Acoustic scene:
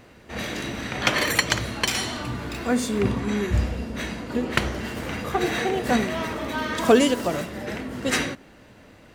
restaurant